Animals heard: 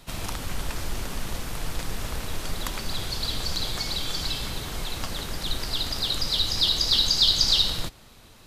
Ovenbird